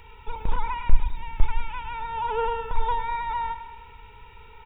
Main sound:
mosquito